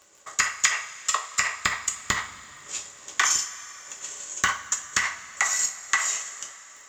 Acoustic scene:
kitchen